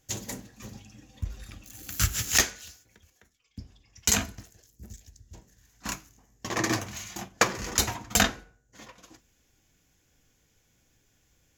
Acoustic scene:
kitchen